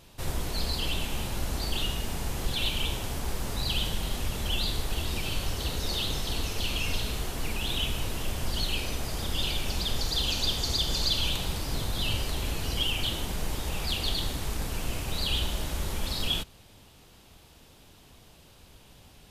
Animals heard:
Ovenbird, Red-eyed Vireo